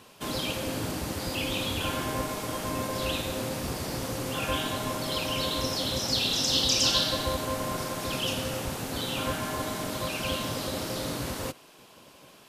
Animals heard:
Ovenbird, Red-eyed Vireo